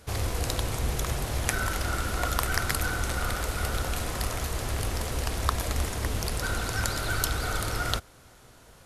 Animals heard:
American Crow, Common Yellowthroat